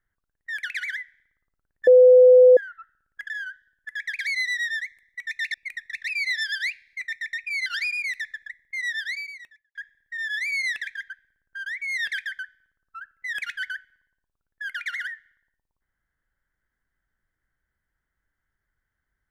I made this sound in a freeware synthesizer (called fauna), and applied a little reverb.
alien, animal, animals, creature, critter, dolphin, dolphins, sea, space, synth, synthesized